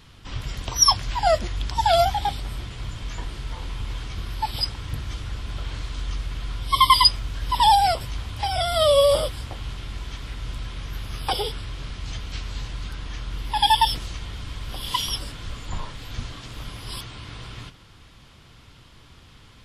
My toy poodle whinging, and my English Bulldog sniffing the digital recorder
bulldog, bulldogge, cry, dog, poodle, sniff, snort, whine